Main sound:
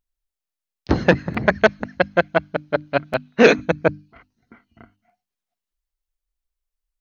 laughter